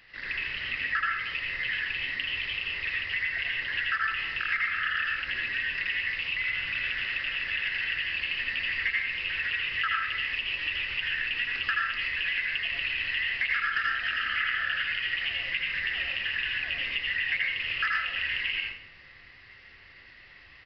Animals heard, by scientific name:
Boana bischoffi, Elachistocleis bicolor, Leptodactylus latrans, Physalaemus cuvieri, Sphaenorhynchus surdus